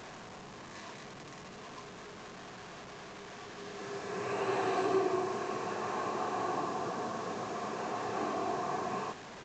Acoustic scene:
street